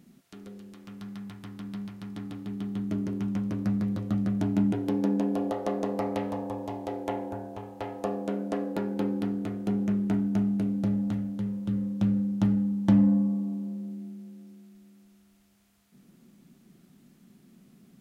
bendir accelerating
Accelerating from low and slow to fast and high and back to low and slow. Recorded with Zoom H2n and Sennheiser mic. No editing, no added effects. Might be useful as an fx.
Might be useful as a filler.
The money will help to maintain the website:
percussion, rhythm